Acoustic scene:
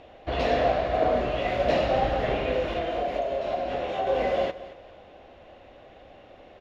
subway station